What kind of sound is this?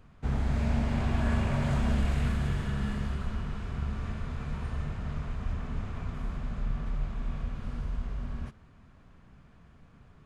three departures at bus station
I'm sitting across the street from the bus station, where all the buses have their central parking place. In a matter of a minute or so, three buses departure. Sony HI-MD walkman MZ-NH1 minidisc recorder and two Shure WL183